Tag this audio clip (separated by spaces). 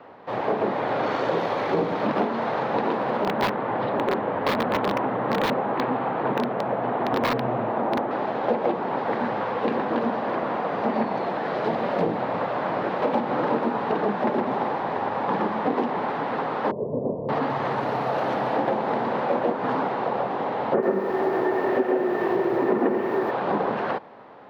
field-recording Tascam NTG4 wikiGong traffic-noise mic bridge WS6 Rode DR-100-Mk3 wind traffic noise San-Francisco Golden-Gate-Bridge road-noise